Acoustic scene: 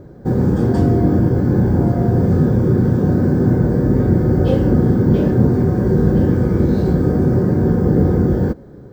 subway